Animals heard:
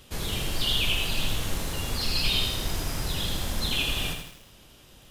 Dark-eyed Junco, Red-eyed Vireo